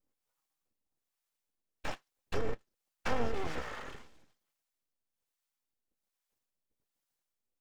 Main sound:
throat clearing